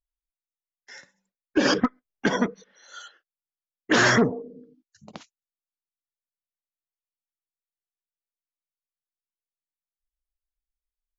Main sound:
cough